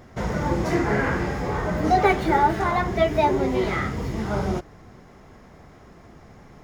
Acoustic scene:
crowded indoor